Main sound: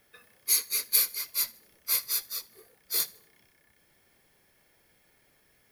sniff